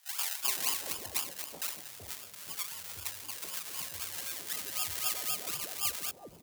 These are some sounds of aircraft during the Kecskemét International Airshow in Hungary. Recorded by SONY stereo dictaphone.
thunder, sonic, boom, airshow, plane, jet, explosion, shockwave, aeroplane